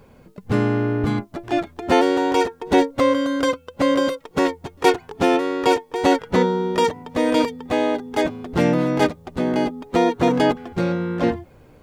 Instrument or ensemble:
acoustic guitar